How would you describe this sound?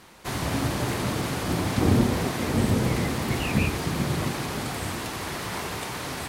Heavy steady Rain with gently rolling thunder in background.
Please check out also my other recordings of thunderstorms and rain: